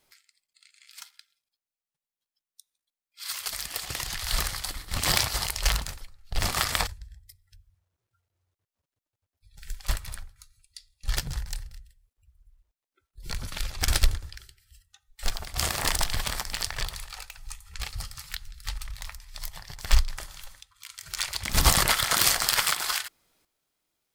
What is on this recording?
Receipt Crinkle
Recorded for The Super Legit Podcast, this is the sound of receipt paper being uncrinkled from a balled-up state, crumpled back up again, and moved back and forth between these states with some breaks to generally smooth out and rustle the paper as though interacting with it.